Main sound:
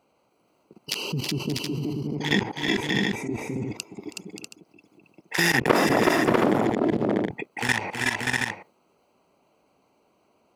laughter